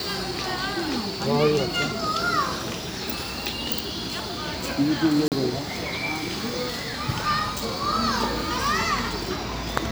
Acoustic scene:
park